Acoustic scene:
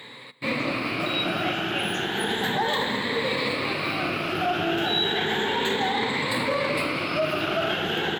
subway station